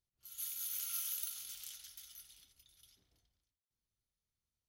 JinglingBells Wreath 04
a wreath of small metal bells jingling
jingle, jingling